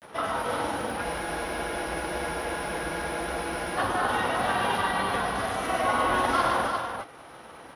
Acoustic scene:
cafe